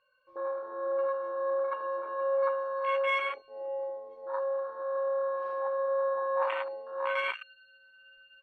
tibetan bowl6 251210
25.12.2010: about 14.00. my family home. the first day of Christmas. Jelenia Gora (Low Silesia region in south-west Poland).the tibetan bowl sound.
domestic-sounds, field-recording, instrument, tibetan-bowl, vibrate, vibration